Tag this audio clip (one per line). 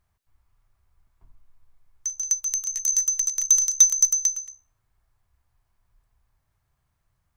Bell
ringing
ring